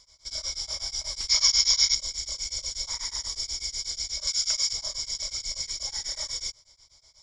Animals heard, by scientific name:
Boana albopunctata, Boana lundii